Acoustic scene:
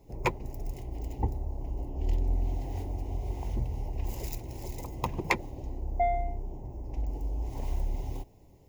car